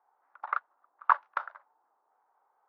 I created this by opening and closing the blot on an Airsoft gun